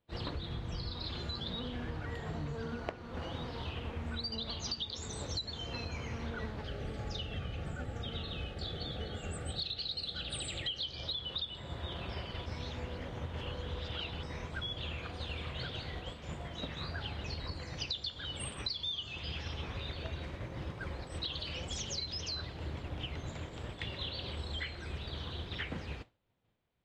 amb - outdoor nature birds
ambiance, ambience, birds, field-recording, galiza, nature